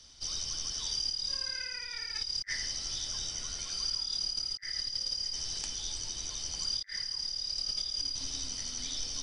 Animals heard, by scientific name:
Physalaemus albonotatus, Pithecopus azureus